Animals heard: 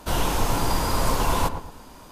Black-throated Green Warbler, Red-eyed Vireo